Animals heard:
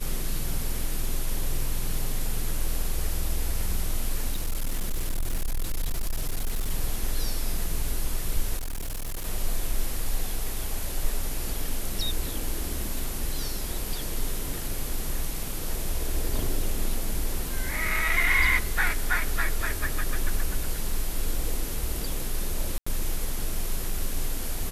Erckel's Francolin, Hawaii Amakihi, Warbling White-eye